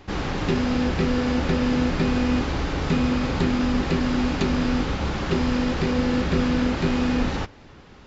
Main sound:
slide rail